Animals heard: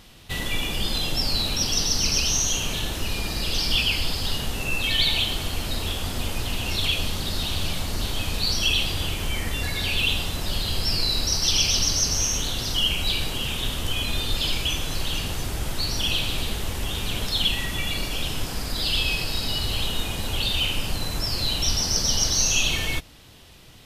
Black-throated Blue Warbler, Hermit Thrush, Pine Warbler, Red-eyed Vireo, Wood Thrush